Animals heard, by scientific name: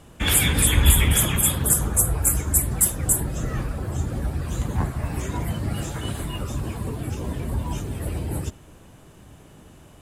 Yoyetta celis